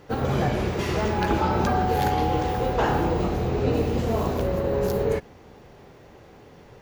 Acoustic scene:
cafe